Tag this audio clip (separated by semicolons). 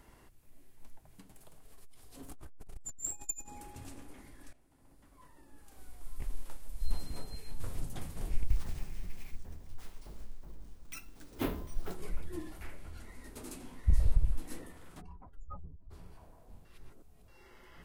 city; dings; open; elevator; beeps; machine; field-recording; ding; close; beep; up